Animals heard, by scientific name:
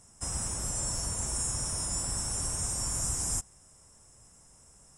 Neotibicen canicularis